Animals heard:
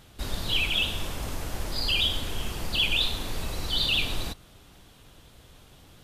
Dark-eyed Junco, Red-eyed Vireo